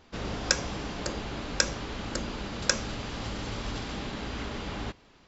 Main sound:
valve